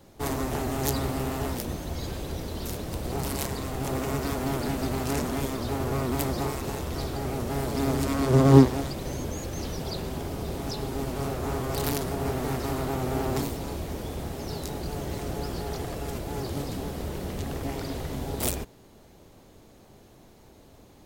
20060518.ground.nesting.bee
buzzing of a solitary bee near her nest (a burrow in the sand), with some birds in background. Don't let the sound fool you, the insect is less than 10 mm long! Sennheiser K6-ME62 iRiver H120 / zumbido de una abeja solitaria en los alrededores de su nido, algunos pajaros al fondo
flickr, nature, bee, insects, field-recording, spring